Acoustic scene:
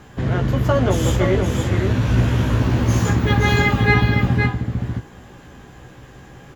street